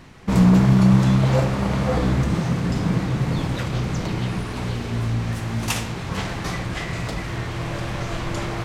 traffic light slow cobblestone intersection Oaxaca, Mexico
Mexico, light, traffic, intersection, slow, Oaxaca, cobblestone